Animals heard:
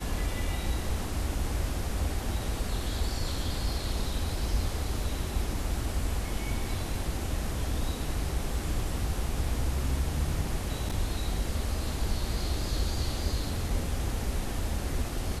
Common Yellowthroat, Ovenbird, Wood Thrush, unidentified bird